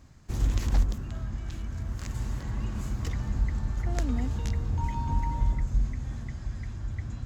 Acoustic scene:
car